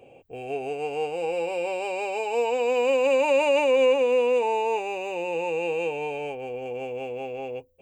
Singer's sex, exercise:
male, scales